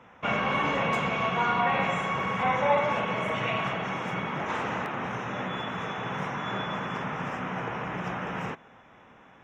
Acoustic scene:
subway station